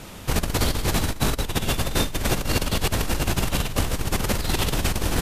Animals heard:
Red-eyed Vireo, White-throated Sparrow